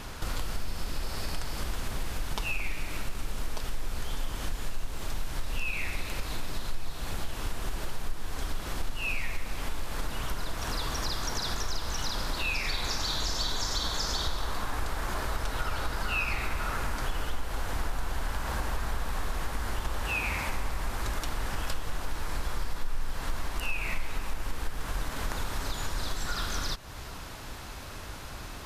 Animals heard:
American Crow, Blackburnian Warbler, Ovenbird, Pine Warbler, Red-eyed Vireo, Veery